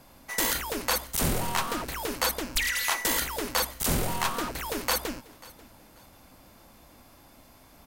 Industrial noise loop (180 bpm)